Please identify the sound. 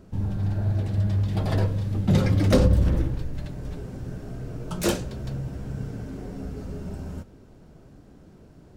in an elevator with occasional neighbour neighbourhood noises and jabbering COMPRESSED
neighbourhood, jabbering, noises, neighbour, elevator